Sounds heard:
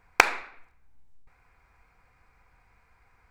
clapping, hands